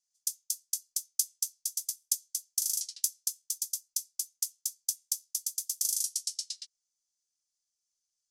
tm0g Trap Hats
I made this pattern in ableton. Enjoy and use it in whatever.
130, hop